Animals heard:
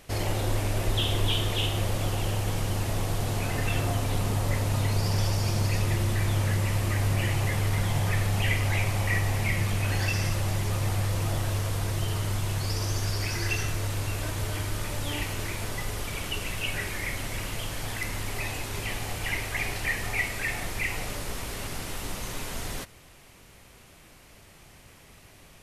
Yellow-whiskered Greenbul